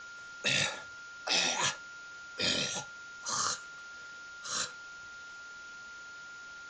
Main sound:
throat clearing